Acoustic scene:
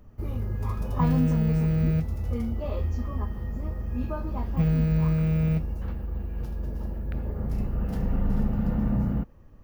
bus